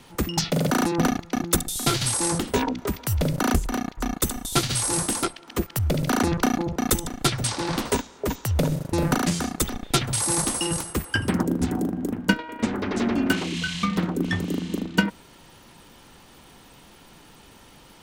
This loop has been created using the program Live included Ableton 5and krypt ensamble electronic sequencer drums plug in in the packet of reaktorelectronic instrument 2 xt